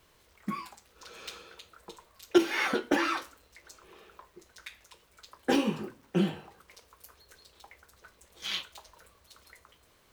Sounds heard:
cough, respiratory sounds